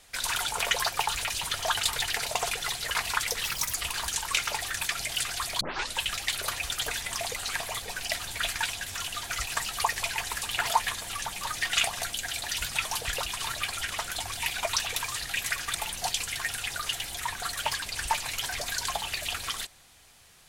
catch-basin grate 231211
23.12.2011: about 2 p.m. sound of meltwater flowing in the catch-basin grate. recorded from the ground level. Karkonoska street in Sobieszow (south-west Poland). recorder: zoom h4n; fade in/out only
water, catch-basin-grate, watercourse, drops, fieldrecording